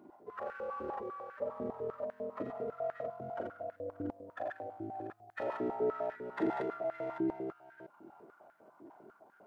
C1 Major Scale Piano
C 1 Major Scale on Piano @ 60 BPM
major, piano, 60-bpm, scale, c